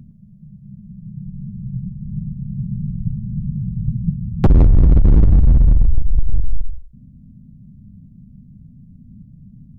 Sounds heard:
explosion